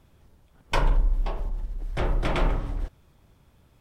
Metal door 01
Original track has been recorded by Sony IRC Recorder and it has been edited in Audacity by this effects: Paulstetch, Tremolo and Change tempo/pitch
iron, house, steel, door, metal-door